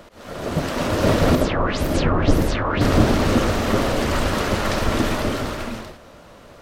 BRUYAS Charlotte Rainy
I recorded the rain falling. Then, I added an opening and closing background to make the sound more aesthetic. From the first second, I added a wahwah effect to give originality to this sound.